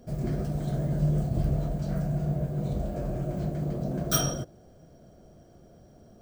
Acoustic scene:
elevator